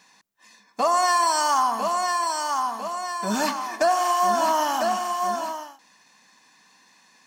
Elf Male Warcry
An elven warcry.
Elven, yelling, battle, warcry, shouting, battlecry, male, war, cry, Elf, echo